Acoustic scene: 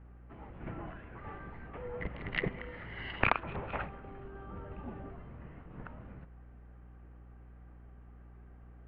crowded indoor